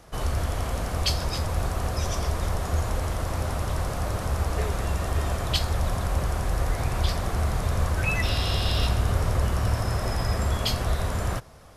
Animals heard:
Red-winged Blackbird, Song Sparrow